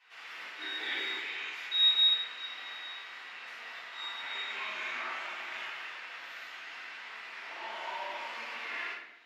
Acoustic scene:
subway station